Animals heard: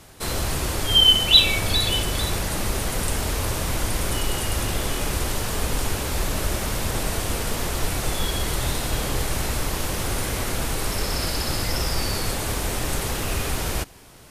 Hermit Thrush, Orange-crowned Warbler